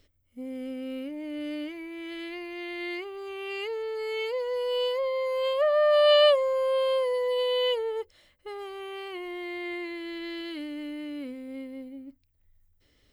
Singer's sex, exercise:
female, scales